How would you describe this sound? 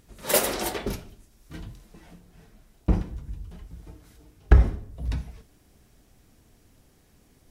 Opening the various things in a kitchen